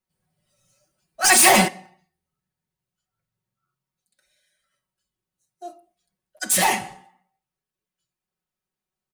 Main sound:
sneeze